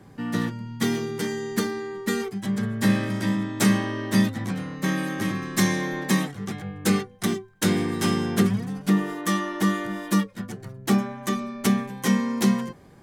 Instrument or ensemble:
acoustic guitar